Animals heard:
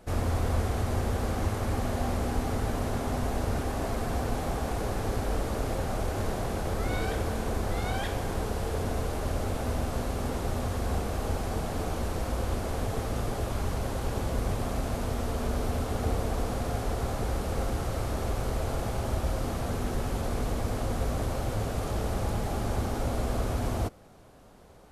Wood Duck